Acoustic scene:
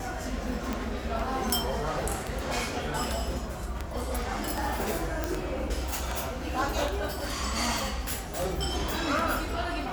restaurant